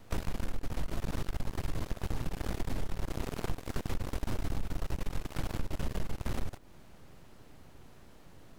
Brown noise generated with Cool Edit 96. No effects.